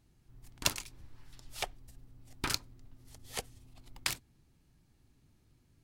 throwing cards one by one into a piece of printer paper
cards, deck, playing-cards